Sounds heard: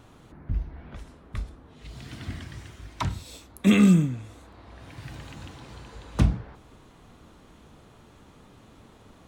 footsteps, wardrobe drawer open close